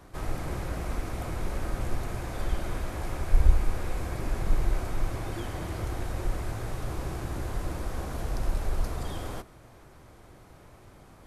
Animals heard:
Northern Flicker